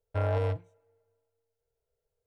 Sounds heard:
musical instrument, music